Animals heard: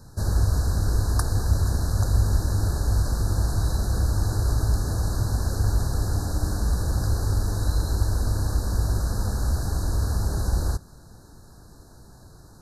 Eastern Wood-Pewee